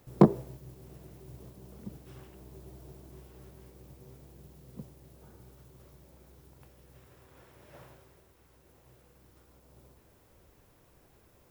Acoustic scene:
elevator